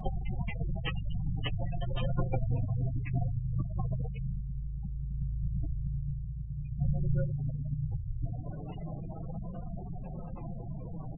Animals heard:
Common Grackle